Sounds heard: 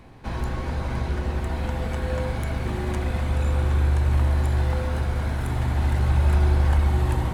truck, motor vehicle (road), vehicle